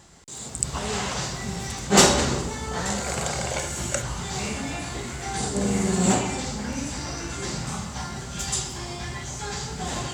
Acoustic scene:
restaurant